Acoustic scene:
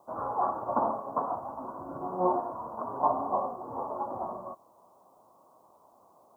crowded indoor